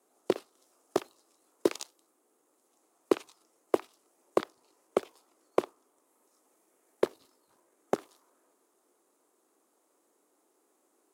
Stone Strike/Hit
hit, impact, strike, stone